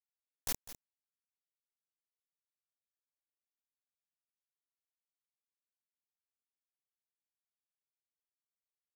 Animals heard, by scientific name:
Eupholidoptera schmidti